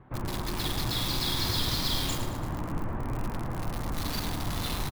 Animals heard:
Chipping Sparrow, Eastern Wood pewee, Ovenbird, Unknown